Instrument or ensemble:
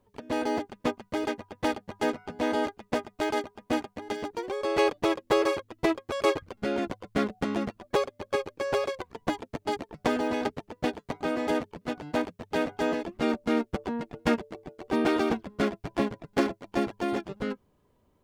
acoustic guitar